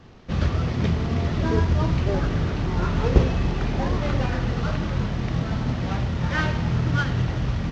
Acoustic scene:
residential area